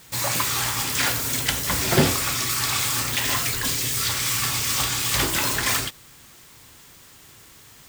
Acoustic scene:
kitchen